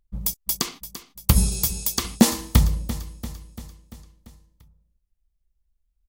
eardigi drums 31
This drum loop is part of a mini pack of acoustic dnb drums
amen, bass, beat, break, breakbeat, dnb, drum, drum-and-bass, drum-loop, drums, groovy, jungle, loop, percs, percussion-loop